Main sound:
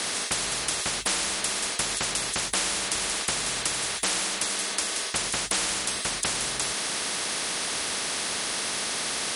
drums